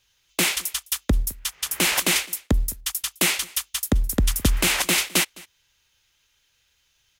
drumsteploop 170BPM 5
drum, drumstep, dubstep, hat, hi, kick, loop, shaker, snare